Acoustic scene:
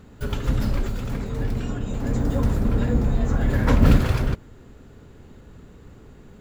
bus